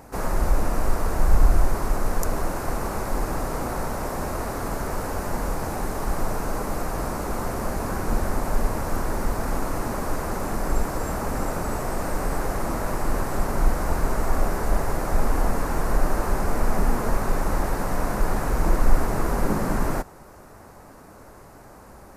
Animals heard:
Golden-crowned Kinglet